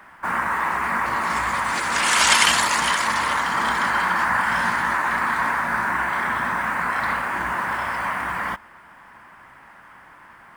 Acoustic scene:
street